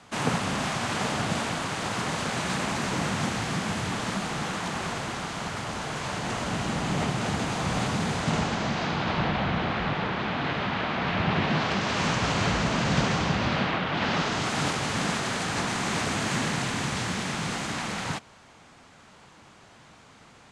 Waves On Rocks Tasmania
Recording of small waves breaking on a rocky shore. Recorded from about 40 meters from the water. The frequency of the waves was such that there is no clear wave-to-wave sound, although the crashes can be heard they rise out of the general mash of sound.
beach, ocean